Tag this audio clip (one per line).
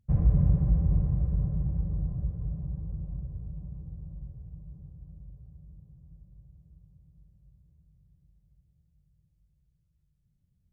collab
drum
Icebreaker
kick
loops